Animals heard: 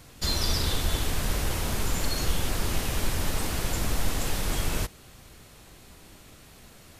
Black-capped Chickadee, Yellow-rumped Warbler